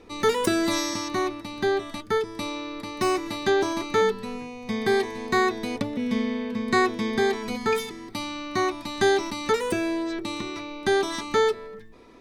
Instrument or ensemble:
acoustic guitar